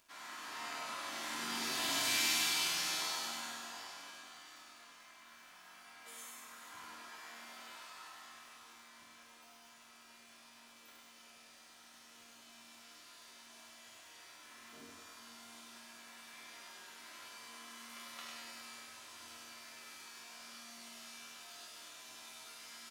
BB 0104 commentary
Ambient stereo recording taken on the pedestrian walkway of the Brooklyn Bridge on the Brooklyn side. Recorded April 11, 2011 using a Sony PCM-D50 recorder with built-in microphones. Conversation, bicycles, traffic and wind noise.
bicycles, Brooklyn-side, built-in-mic, people, Sony, traffic, traffic-noise, wikiGong